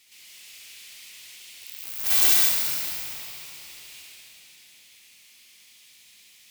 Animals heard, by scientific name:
Poecilimon artedentatus